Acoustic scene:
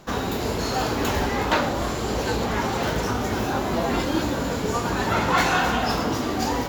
restaurant